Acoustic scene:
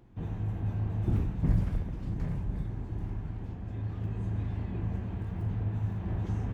bus